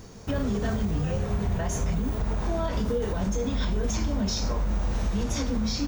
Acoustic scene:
bus